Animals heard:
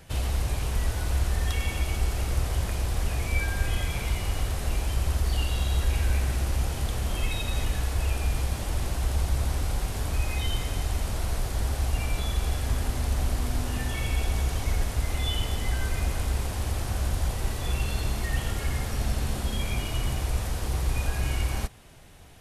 Wood Thrush